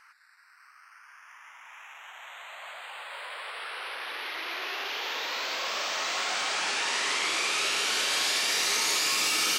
Riser Cymbal 03
Riser made with Massive in Reaper. Eight bars long.
riser, edm, trance